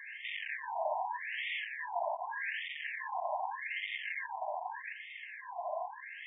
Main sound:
mosquito